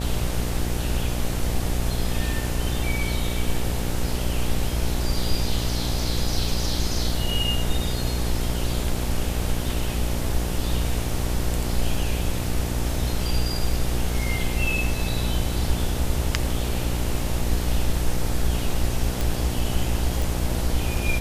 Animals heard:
Black-throated Green Warbler, Hermit Thrush, Ovenbird, Red-eyed Vireo